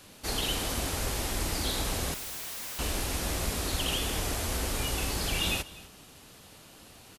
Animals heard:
American Robin, Red-eyed Vireo